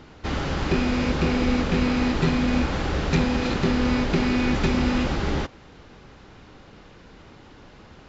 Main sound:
slide rail